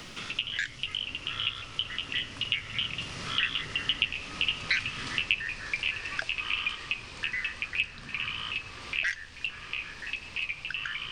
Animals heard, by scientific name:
Boana bischoffi, Scinax perereca, Sphaenorhynchus surdus